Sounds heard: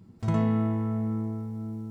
acoustic guitar, strum, guitar, plucked string instrument, musical instrument, music